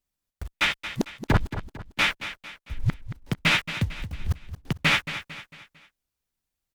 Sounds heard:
scratching (performance technique), musical instrument, music